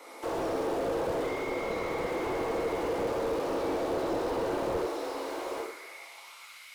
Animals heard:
American Robin